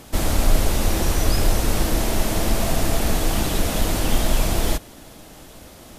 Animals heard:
Black-throated Green Warbler, Purple Finch